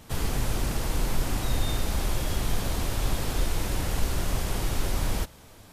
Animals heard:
Black-capped Chickadee, Blue Jay